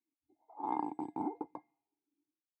20170101 Big Wine Bottle on Ceramic Floor 11
Big wine bottle on ceramic floor, recorded with Rode iXY.